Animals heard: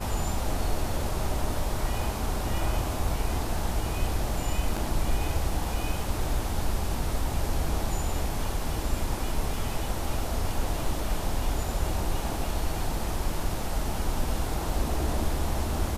Black-throated Green Warbler, Brown Creeper, Red-breasted Nuthatch